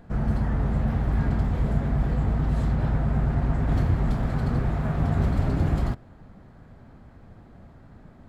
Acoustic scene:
bus